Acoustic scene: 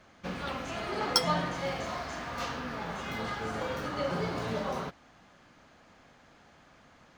cafe